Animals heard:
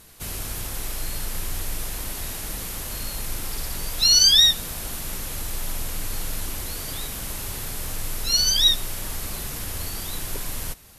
Hawaii Amakihi